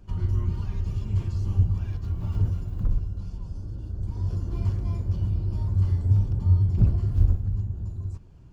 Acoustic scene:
car